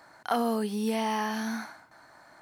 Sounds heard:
female speech and woman speaking, speech, human voice